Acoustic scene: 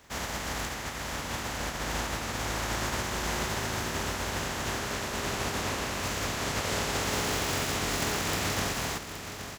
street